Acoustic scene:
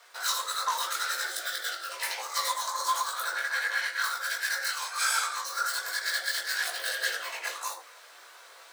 restroom